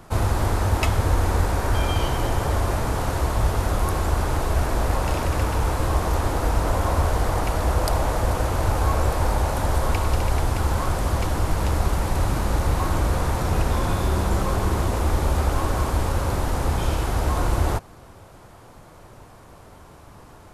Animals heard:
Blue Jay